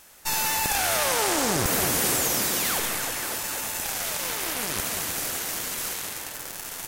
Ascending and descending sine wave notes, echoed until the point of distortion.
distortion, echo, noise